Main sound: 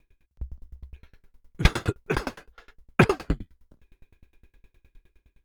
cough